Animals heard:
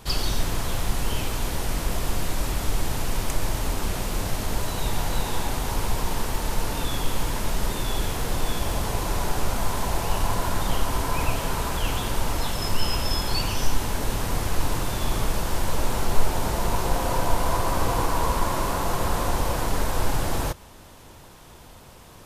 Black-throated Green Warbler, Blue Jay, Ovenbird, Scarlet Tanager